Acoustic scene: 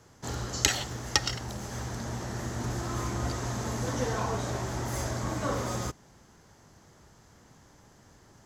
restaurant